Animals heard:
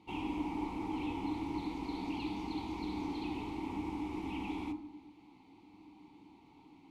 Ovenbird, Red-eyed Vireo, Scarlet Tanager